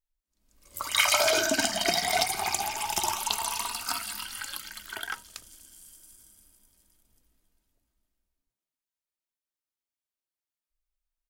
Sparkling Water 01
Pouring Perrier sparkling water into a glass
DIY contact mic
2018